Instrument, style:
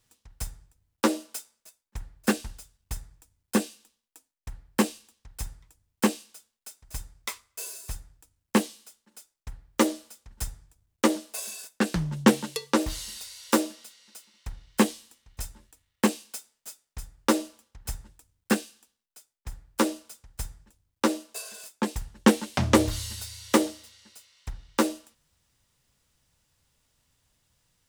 drum kit, soul